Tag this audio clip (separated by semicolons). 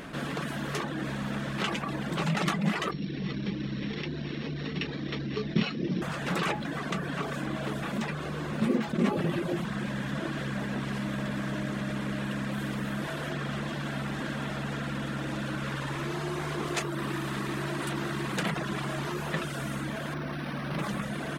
excavator; work